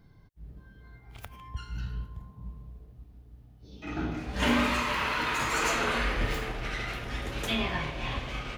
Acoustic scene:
elevator